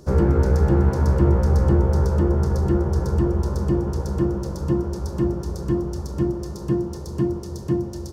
Orchestral Suspense Loop 2
Free!
120 BPM loop. Suspenseful and dramatic.
Passing, Music, Dark, Scary, Movie, Horror, Cluster, Cinematic, Atmosphere, Free, Being-Followed, Drone, Travel, Suspense, Orchestral, Thriller, Chase, Spooky, Film, Snooping, Ambient